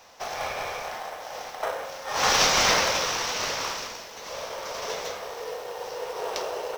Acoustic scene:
elevator